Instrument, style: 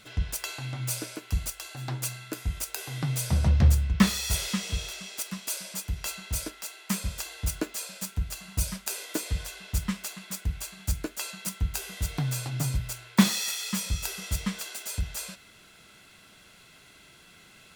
drum kit, afrocuban